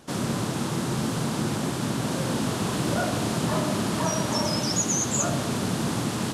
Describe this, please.
Air Spring Montalegre ORTF
Light wind and occasional birds not very close.
Recorded with Sound Devices and Rodes;
BGs, outdoors, nature